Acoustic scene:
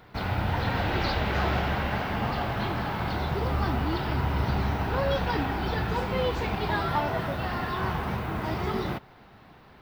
residential area